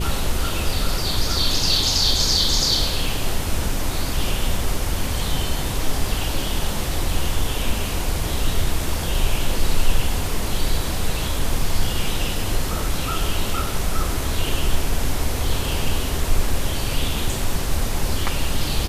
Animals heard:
American Crow, Ovenbird, Red-eyed Vireo